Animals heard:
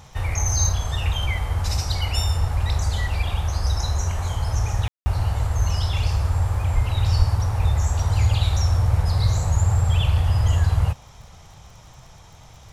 Gray Catbird